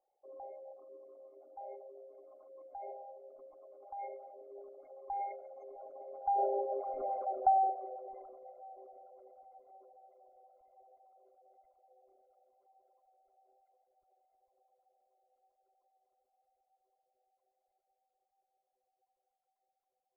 Synth based melody loop with plucked and bell sounds to be cut-up and arranged as required
bell, instrumental, loop, melancholic, melody, music, pluck, Song, synth, theme